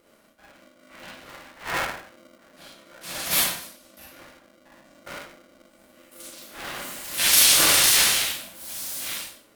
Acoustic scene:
restroom